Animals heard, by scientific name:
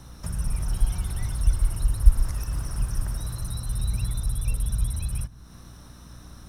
Diceroprocta vitripennis